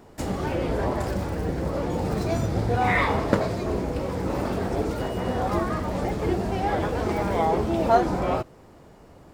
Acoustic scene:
crowded indoor